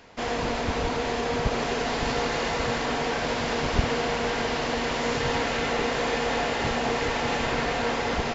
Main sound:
fan